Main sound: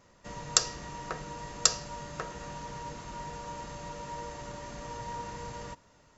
valve